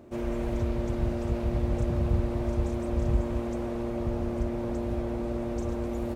Little tiny birds hiding in some small trees. There is some AC background noise.
nature, bird, birdsong, field-recording, birds